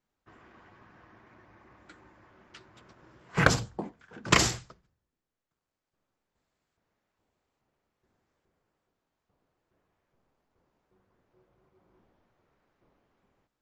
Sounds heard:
window open close